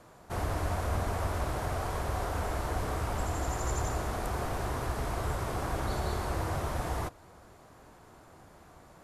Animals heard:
Black-capped Chickadee